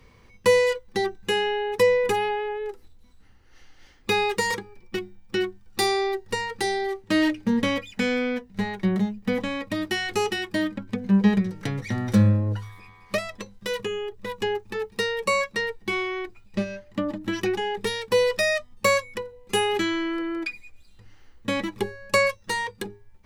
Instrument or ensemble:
acoustic guitar